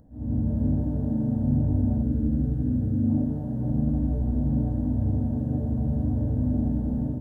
pad gas05
guess what? gas fashioned pad nr.05...